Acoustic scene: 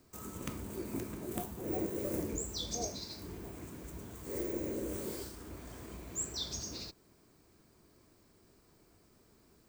park